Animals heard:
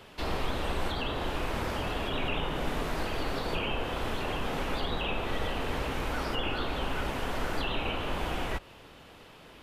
American Crow, Eastern Wood pewee, Red-eyed Vireo